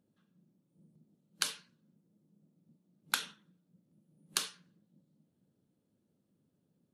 Resonant light switch on and off
A light switch flicks on and off in an empty room. (Like, a totally empty room. No furniture, or anything.)
click, light, light-switch, off, switch, switches, toggle